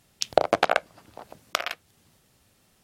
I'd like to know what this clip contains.
wood impact 16
A series of sounds made by dropping small pieces of wood.
impact, crash, drop, wooden, wood, hit, block